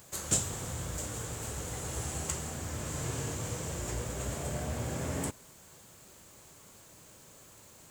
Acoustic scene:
bus